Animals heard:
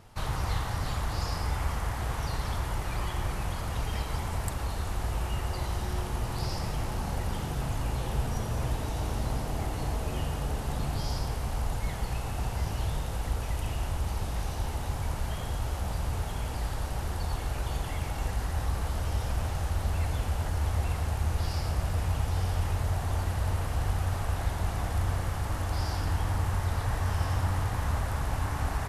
American Woodcock, Gray Catbird